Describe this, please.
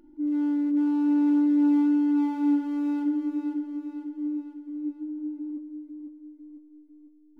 Freed-back - 11
One long note. Part of a pack of collected flute-like sounds made from speaker-mic feedback. Specifically, putting a mic into a tincan, and moving the speakers around it. Good for meditation.